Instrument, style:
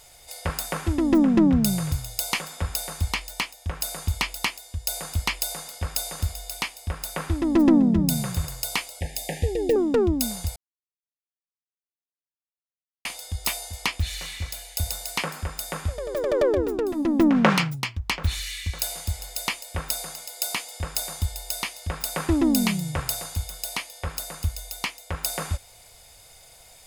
drum kit, latin